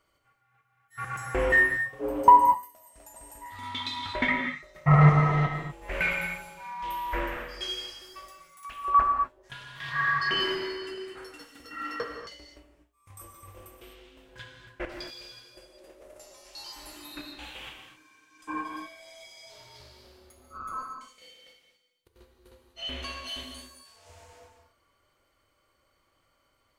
Homage to K. Stockausen. Sequence generated via computer synthesis.